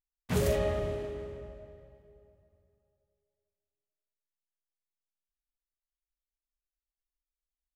Game Reward
Designed sound meant to work as a game item pick up, bonus or reward feedback.
up, reward, pick, item, pick-up, jackpot, win, level-up, game, check-point, checkpoint